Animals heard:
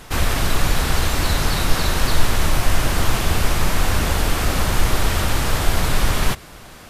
Ovenbird